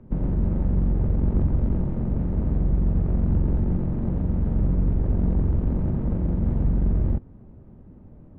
Synthetic noise loop that is somewhat reminiscent of a bunch of WWII era bombers, or something similar. I don't know what it should be called or how to describe it. But it is a seamless loop, if I remember correctly. I created this in Cool Edit Pro a long time ago.
engine, noise, bomber, background, loop, rumble, ambient